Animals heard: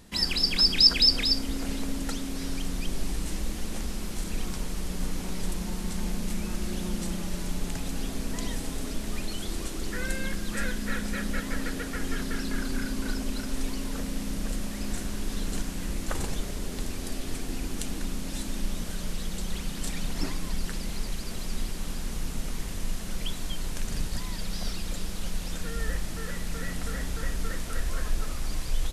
Chinese Hwamei, Erckel's Francolin, Hawaii Amakihi